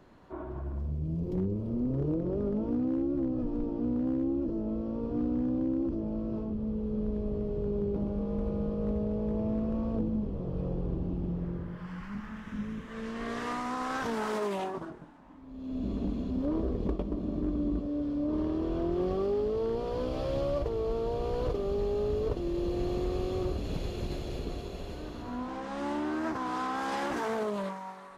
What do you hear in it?
Acceleration of Ferrari
Ferrari, engine, car